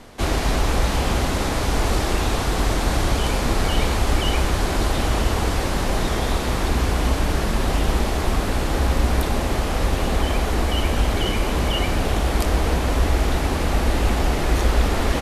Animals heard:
American Robin